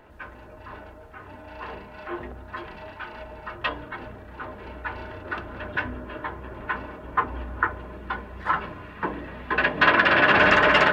Contact Mic Newport Footbridge Floor 03
contact, contactmic, eerie, footbridge, newport, rumble, vibration